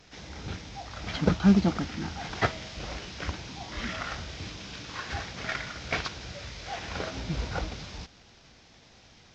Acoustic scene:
park